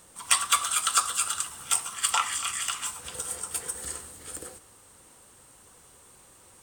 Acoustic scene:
restroom